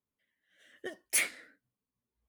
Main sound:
sneeze